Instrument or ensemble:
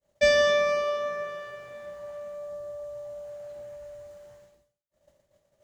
harpsichord